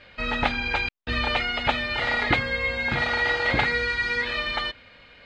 Bagpipes in Pitlochery
On the 7th of October 2007 the 10 km run took place in Pitlochry / Scotland.
At the end, there was some bagpipe music for the runners and the supporters and I managed to record it, standing quiet close to it. Very loud, very moving!
Soundman OKM II and Sharp Minidisk MD-DR 470H.
bagpipes, binaural, environmental-sounds-research, field-recording, music, pipeband, scotland